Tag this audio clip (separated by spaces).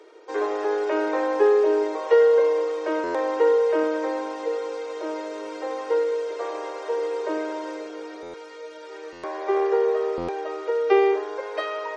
Uplifting Hopeful Keys Piano Happy Joy Smile Repeating